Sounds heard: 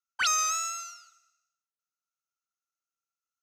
animal